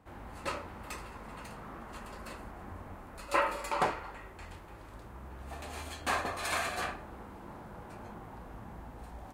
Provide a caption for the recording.
metalworking.handle 5
Worker handled metal sheet.
Recorded 2012-09-30.
builder, construction, noise, repair, rumble